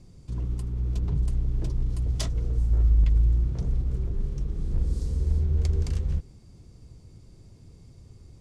This a recording of a Ford Escort 1.4 from 1993, starting up and driving. You can hear a handbrake being released, the whiskers, the turnlights and maybe a little rain. The road sounds wet from the rain. You can also hear me shifting gears, from first to second and third.
Recorded with a TSM PR1 portable digital recorder, with external stereo microphones. Equalized and noise reduced in Audacity.